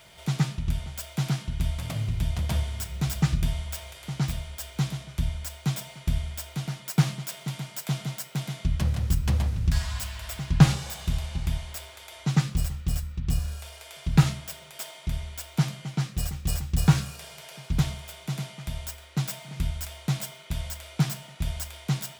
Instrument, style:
drum kit, jazz